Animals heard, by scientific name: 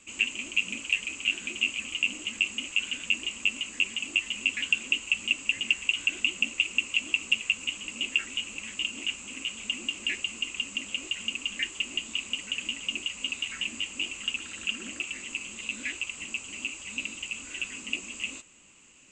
Boana bischoffi, Leptodactylus latrans, Scinax perereca, Sphaenorhynchus surdus